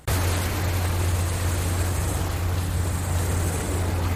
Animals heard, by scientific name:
Haemopsalta rubea